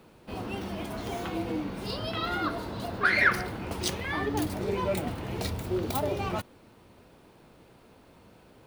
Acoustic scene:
park